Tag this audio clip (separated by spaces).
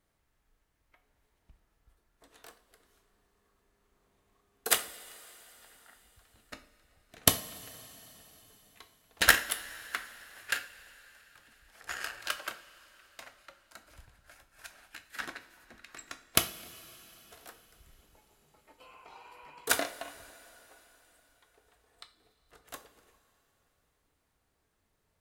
broken buttons cassette clicks deck eject glitch pieces player recorder tape